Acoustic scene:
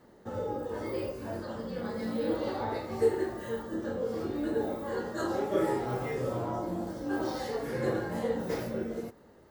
crowded indoor